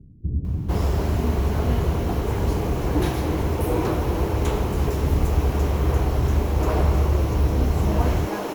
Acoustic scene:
subway station